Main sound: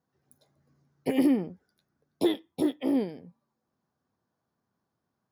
throat clearing